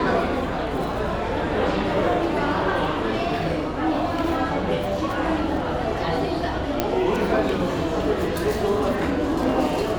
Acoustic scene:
restaurant